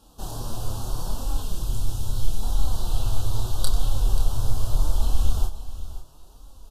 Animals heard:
Ovenbird, Red-eyed Vireo